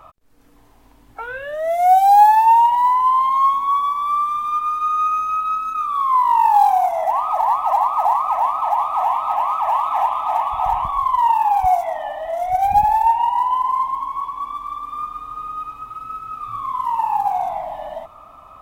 Police siren remix
Police sirens I used for "Last Badge Shining_preview", one of my story-ideas turned audio.
The base file IS manually recorded by me, on a chromebook R13 (yes, I am poor, yes, I am ex-homeless), and I ran it thru several legally free APPS to filter, balance, add flat equalizer, and increase loudness.
I expect all of you to be able of file-conversion.
siren, alarm